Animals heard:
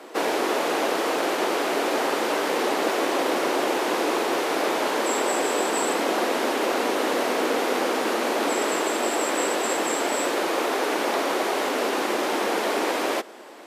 Golden-crowned Kinglet